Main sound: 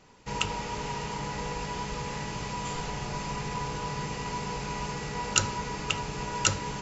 valve